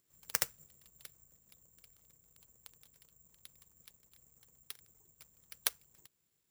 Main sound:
fire